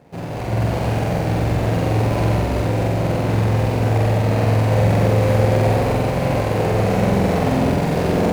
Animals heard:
American Goldfinch